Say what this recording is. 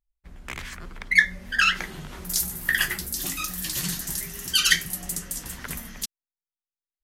Sound 12 - squeaky shower tab handle
squeaky shower tab handle
tab, shower, water, bathroom